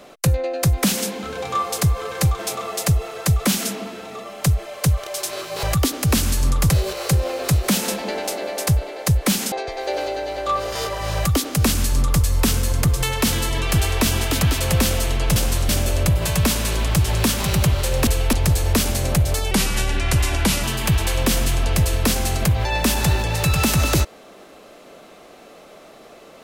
Freelance Loop
Another clip from one of my uncompleted tracks. Like all my loops, it is not even 50% finished and is for anybody to do as they wish.
delay, trance, flanger, free, drums, practise, synths, beat, 2013, mastering, house, fx, sample, electronic, clip, dubstep, comppression, loop, fruity-loops, eq, limters